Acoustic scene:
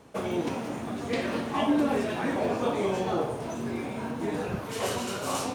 crowded indoor